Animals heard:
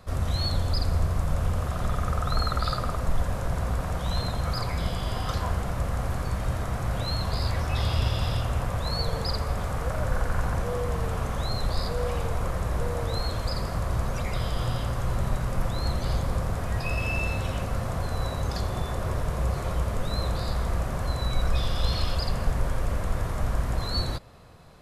Black-capped Chickadee, Eastern Phoebe, Mourning Dove, Red-winged Blackbird